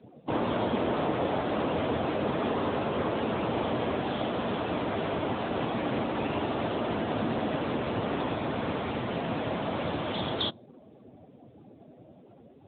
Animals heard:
Ovenbird